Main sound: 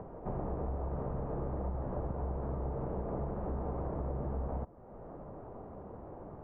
fan